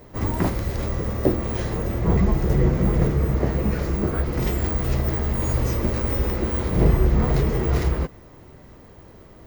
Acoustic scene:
bus